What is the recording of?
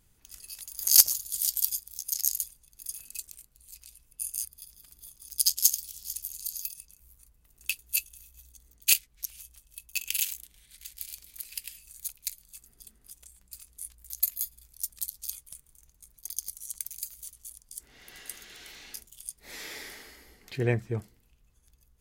Various sounds from manipulating a stopwatch.